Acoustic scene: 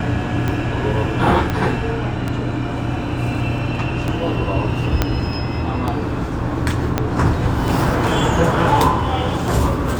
subway